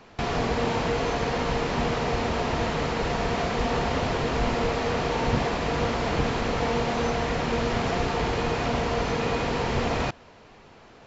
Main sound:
fan